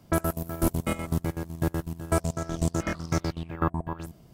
an arp loop created without utilizing Reason's Matrix module. all notes were step-written directly to the sequencer. 3 Malstrom synths were used to create this sound.
electronica, loop, synth